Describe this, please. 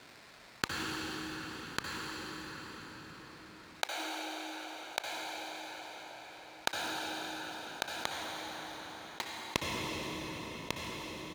repinique-rod
A repinique (samba drum), hit on the tuning rod with a wooden stick.
Recording hardware: Apogee One, built-in microphone
Recording software: Audacity
drum, drums, percussion, samba